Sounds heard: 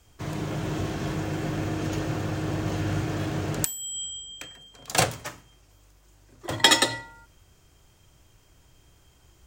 cutlery dishes, microwave